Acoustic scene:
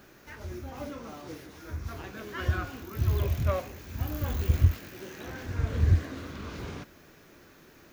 residential area